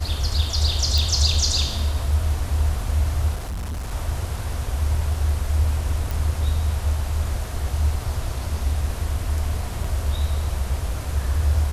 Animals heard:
Eastern Towhee, Ovenbird